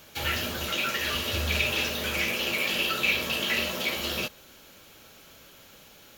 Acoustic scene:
restroom